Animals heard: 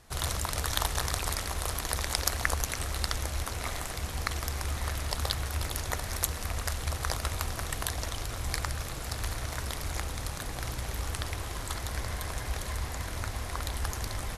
Pileated Woodpecker